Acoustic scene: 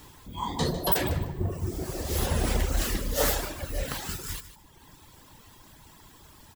elevator